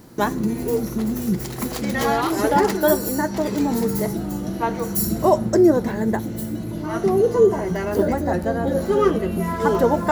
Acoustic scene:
restaurant